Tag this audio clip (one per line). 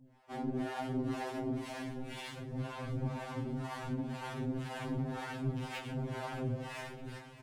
concrete
spray